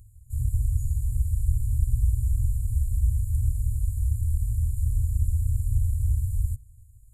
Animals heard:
unidentified bird